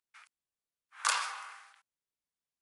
basketball grab 2versions
grip, grab, basketball